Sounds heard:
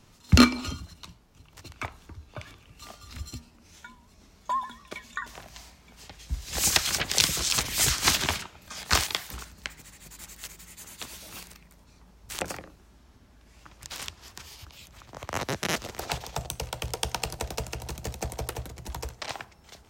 cutlery dishes, keyboard typing